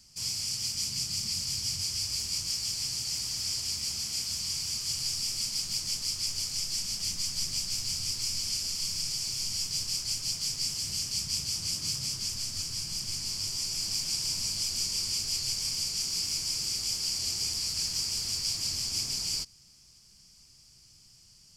Field recording of cicadas in a summer afternoon.